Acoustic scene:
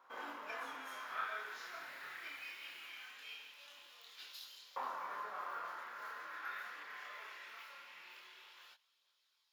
subway station